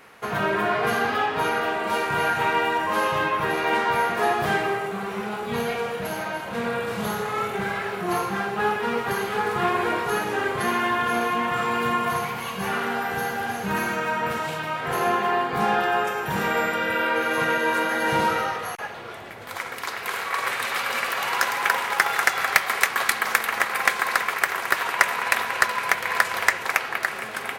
A youth orchestra at a fiesta in a small town east of Madrid. That's my
niece on saxophone ;-}. Recorded with the built-in stereo mic of a mini-DV camcorder.